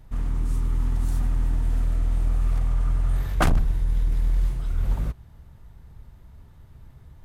start engine
Starting engine of a
Mitsubishi Montero, model 97
start, engine, car